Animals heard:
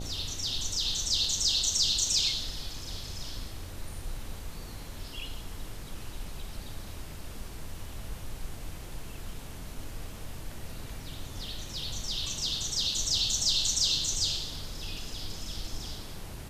Eastern Wood pewee, Ovenbird, Red-eyed Vireo